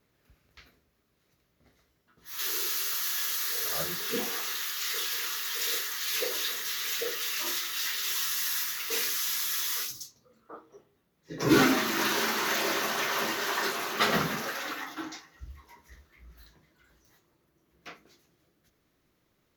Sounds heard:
running water, toilet flushing